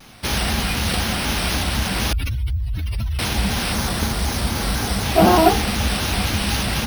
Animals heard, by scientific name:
Pholidoptera femorata